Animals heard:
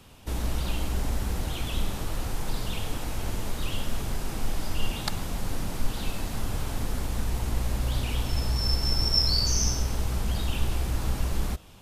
Black-throated Green Warbler, Red-eyed Vireo